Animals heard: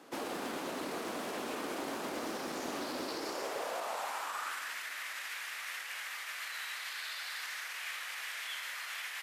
Black-throated Blue Warbler, Black-throated Green Warbler, Red-eyed Vireo